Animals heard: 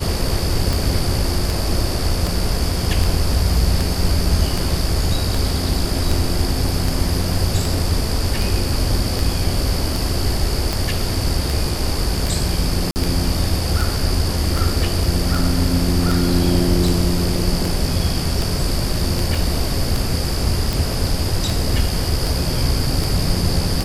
American Crow, Common Grackle, Downy Woodpecker